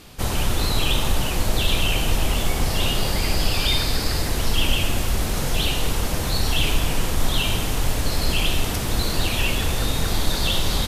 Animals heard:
Eastern Wood pewee, Ovenbird, Pine Warbler, Red-eyed Vireo, Scarlet Tanager